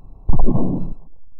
explosion asteroid2
An explosion sounds for a retro style asteroid game...maybe. Who knows what I was doing.
8-bit, arcade, chippy, lo-fi, retro, video-game